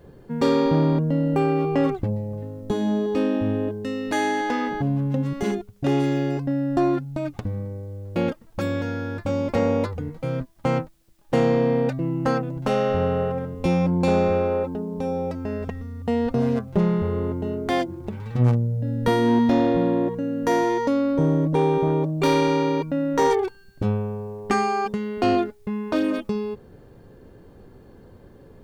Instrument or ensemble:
acoustic guitar